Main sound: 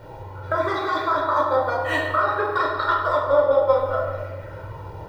laughter